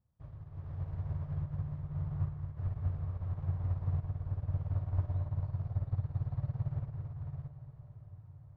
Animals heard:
American Goldfinch